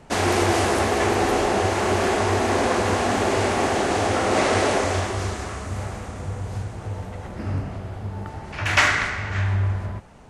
zoo bathroom
Walking through the Miami Metro Zoo with Olympus DS-40 and Sony ECMDS70P. Inside a bathroom.